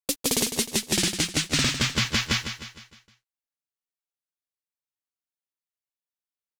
This is a snare loop to use before the drop starts.